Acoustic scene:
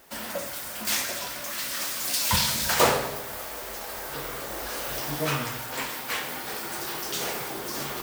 restroom